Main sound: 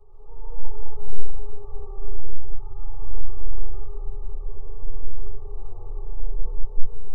mosquito